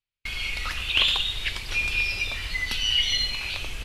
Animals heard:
Iiwi